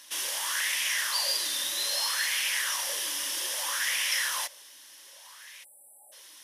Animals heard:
Eastern Wood pewee, Hermit Thrush